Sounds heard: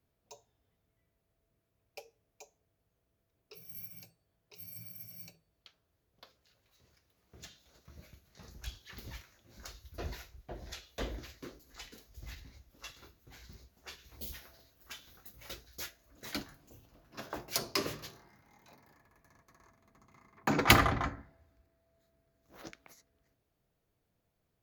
bell ringing, door open close, footsteps, light switch